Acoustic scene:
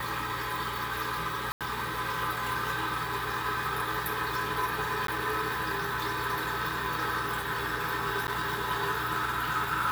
restroom